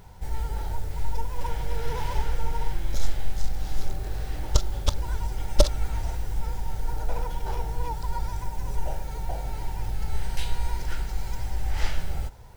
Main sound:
mosquito